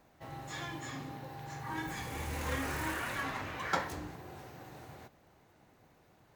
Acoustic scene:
elevator